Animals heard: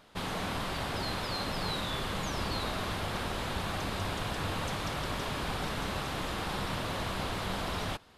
Cabanis's Ground-Sparrow